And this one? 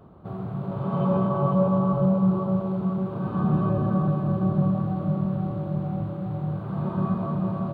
Peaceful Drone
Drone created from a recording of my playing ukulele. Used Paulstretch, Echo, and Pitch Change.